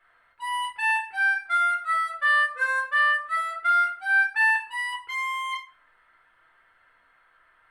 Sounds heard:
harmonica, musical instrument, music